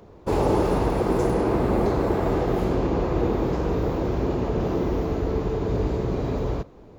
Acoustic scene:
subway station